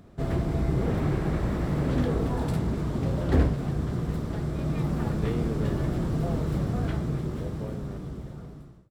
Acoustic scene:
subway